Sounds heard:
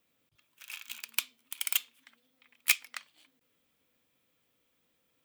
camera, mechanisms